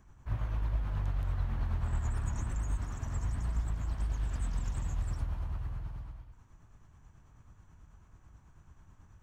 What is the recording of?
Birds sound pájaros
Paisaje sonoro del Campus de la Universidad Europea de Madrid.
European University of Madrid campus soundscape.
Sonido de pájaros
Birds sound
Universidad-Europea-de-Madrid, paisaje-sonoro, UEM, birds, soundscape, pajaros